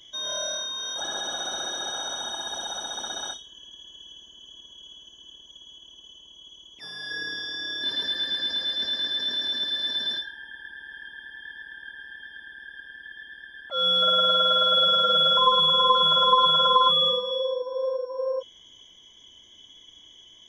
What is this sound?
op-9 strange phonecall
Some random FM effects with sinusoidal sounds.